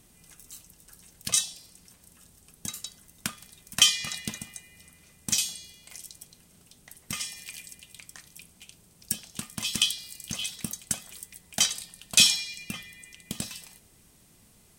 popping popcorn the old fashioned way (stove top) in a pitched pan
field-recording, metalic, percussive, popcorn, sizzle